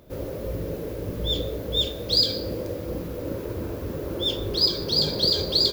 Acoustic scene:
park